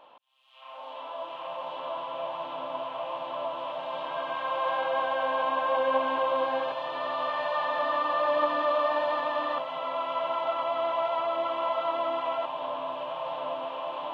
choir main theme
soundscape, riff